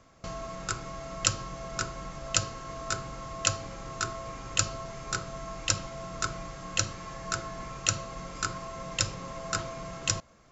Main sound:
valve